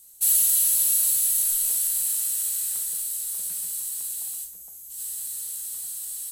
Sound of a pressure drop. Sound recorded with a ZOOM H4N Pro.
Son d’une baisse de pression. Son enregistré avec un ZOOM H4N Pro.